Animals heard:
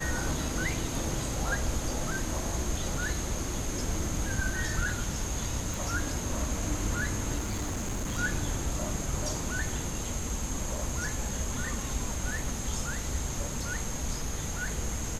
Gray-headed Chachalaca, Long-tailed Manakin, Rufous-capped Warbler